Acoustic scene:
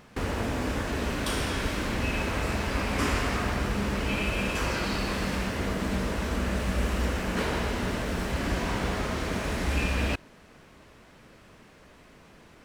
subway station